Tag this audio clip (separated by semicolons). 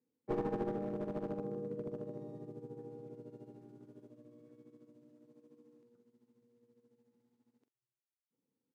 acoustic; guitar; pad; trem; tremolo